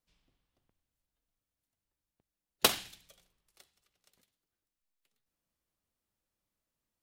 Windows being broken with vaitous objects. Also includes scratching.
break, breaking-glass, indoor, window